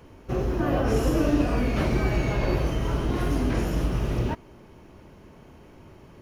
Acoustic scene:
subway station